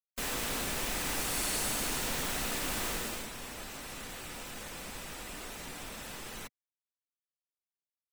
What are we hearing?
cymbal-sizzle-reverb-high
paiste, cymbal, white, scrape, production, zildjian, drums, ride, crash, percussion, sizzle, splash, sabian, cymbals, 1-shot, hi-hat